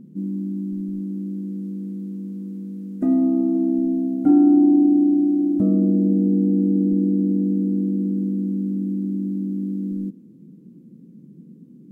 Multiple Crystal Bowl Rhythm
This simple little rhythm emerged through me in a crystal bowl session this week. 6 bowls of different notes, 2 hands, and 2 large gong strikers - pretty much all the bowls/notes vibrating at once (a sound healing journey). Captured on Zoom H4N via onboard mics, centered between the bowls, 8 feet in front, 2 feet above floor.
singing, bowls, crystal, tones, vibrations